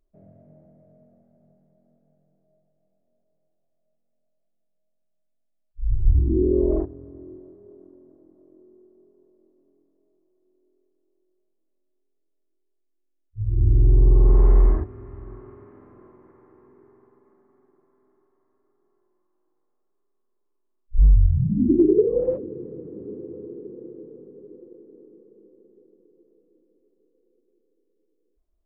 Sci-Fi FX Compilation
Some kind of sci-fi woosh effects.
fx, creepy, artificial, freaky, effect, dark, sfx, woosh, swish, scifi, fly-by, abstract